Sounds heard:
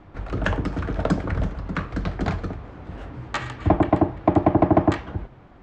keyboard typing